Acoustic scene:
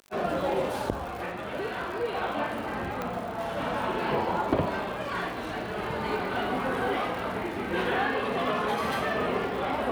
crowded indoor